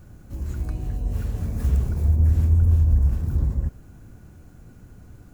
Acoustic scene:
car